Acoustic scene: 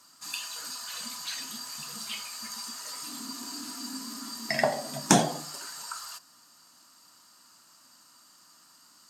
restroom